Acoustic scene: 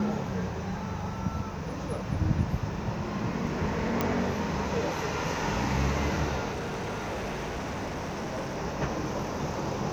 street